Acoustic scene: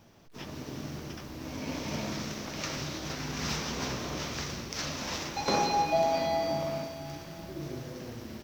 elevator